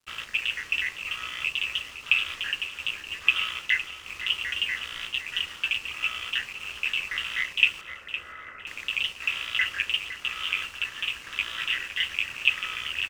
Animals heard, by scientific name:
Boana bischoffi, Scinax perereca, Sphaenorhynchus surdus